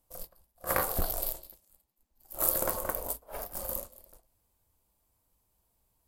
d100roll(GATE)
A 100-sided die (kind of like a golf ball with a few BBs inside) is rolling on a hard surface in front of a small recorder. Lots of panning action here.The sound has been gated lightly for noise reduction.
dice, panning, exotic, rolling